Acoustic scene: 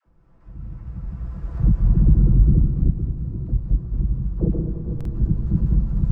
residential area